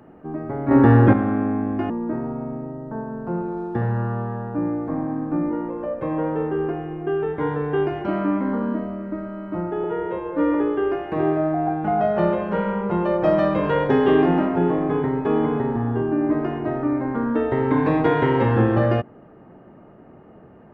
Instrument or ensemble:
solo piano